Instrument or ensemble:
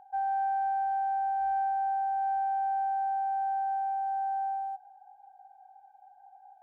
clarinet in bb